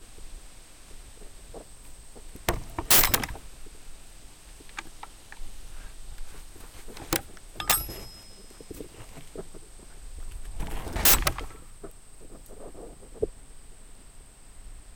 Gate to outdoor horse pen opens and closes. Gate slams shut.